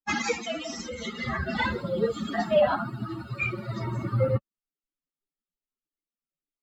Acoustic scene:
elevator